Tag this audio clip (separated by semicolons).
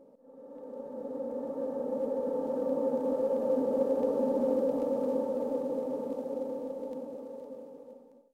wind; granular; drone